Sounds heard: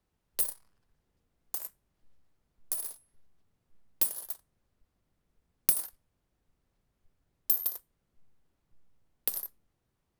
coin (dropping), domestic sounds and home sounds